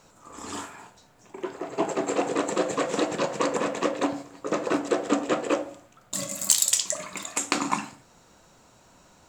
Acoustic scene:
restroom